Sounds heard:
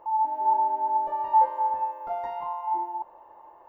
piano, keyboard (musical), musical instrument, music